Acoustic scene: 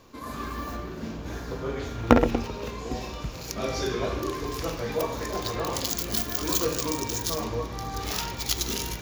restaurant